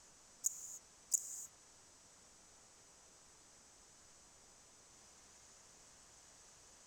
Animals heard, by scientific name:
Eupholidoptera smyrnensis